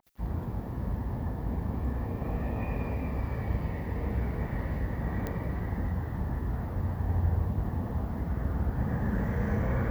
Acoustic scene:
residential area